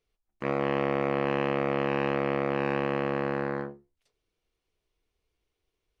Sax Baritone - C#3
Part of the Good-sounds dataset of monophonic instrumental sounds.
instrument::sax_baritone
note::C#
octave::3
midi note::37
good-sounds-id::5528